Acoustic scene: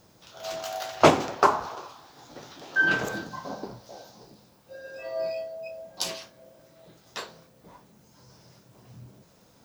elevator